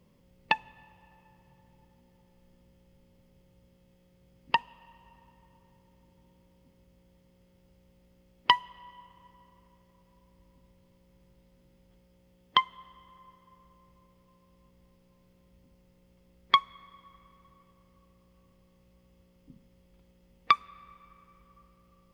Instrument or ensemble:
electric guitar